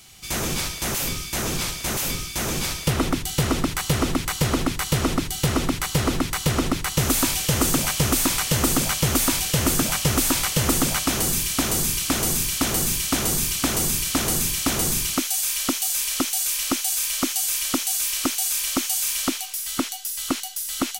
Evil Kitchen
Something I made using Caustic 3 for Android.
evil, kitchen, noise, sink, splatter, water